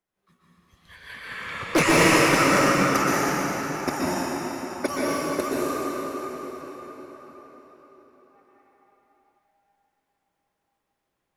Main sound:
cough